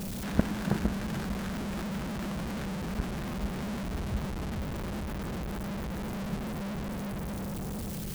A loud rumbling thunder clap, edited in audacity by amplifying the sound
thunder, weather